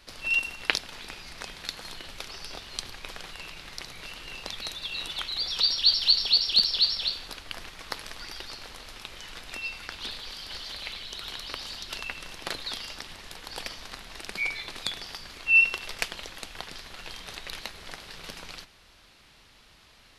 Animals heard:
Hawaii Akepa, Hawaii Amakihi, Hawaii Creeper, Iiwi, Red-billed Leiothrix